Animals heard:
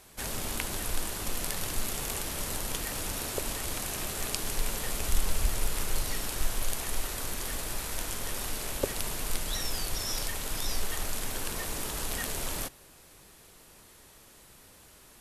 Erckel's Francolin, Hawaii Amakihi